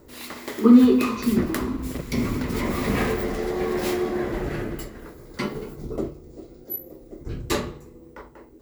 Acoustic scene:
elevator